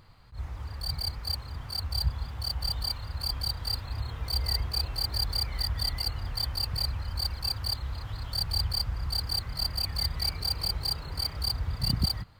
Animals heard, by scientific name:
Gryllus campestris